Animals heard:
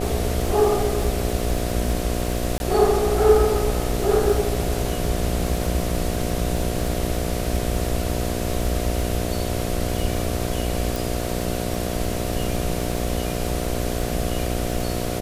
American Robin, Brown Creeper